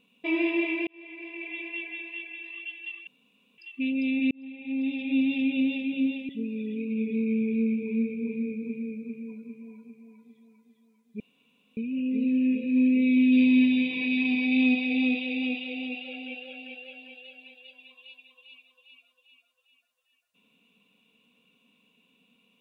ah heee
This is a recording of me singing wordlessly, with an echo applied.